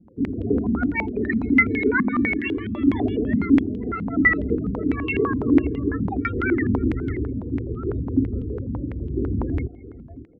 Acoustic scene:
residential area